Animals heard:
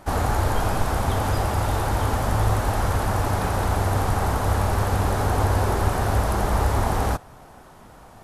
Song Sparrow